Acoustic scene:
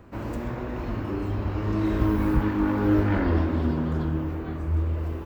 residential area